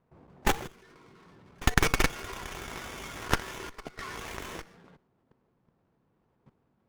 Rolling Can 15
Sounds made by rolling cans of various sizes and types along a concrete surface.
aluminium, can, roll, rolling, steel, tin, tin-can